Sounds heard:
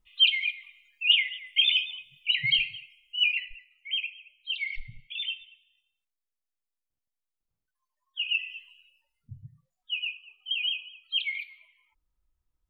chirp and tweet, bird vocalization and bird call and bird song, bird, wild animals, animal